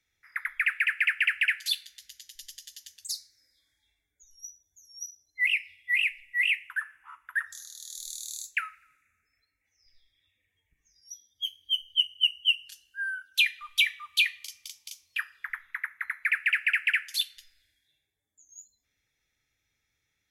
Content warning
A very clear and pure sound of the nightingale song in the forest. Recorded at night in the North-West Russia.
field-recording, bird, nature, spring